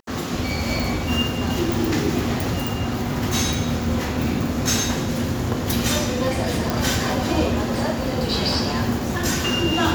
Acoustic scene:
subway station